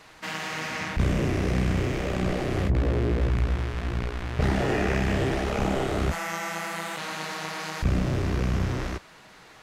Hard reese with notch filter and a phaser. Weird.